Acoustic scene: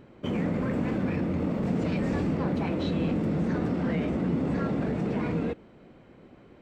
subway